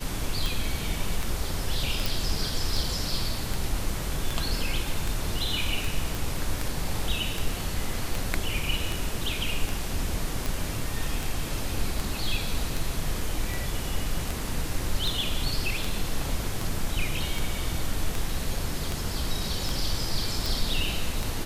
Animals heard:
Hermit Thrush, Ovenbird, Red-eyed Vireo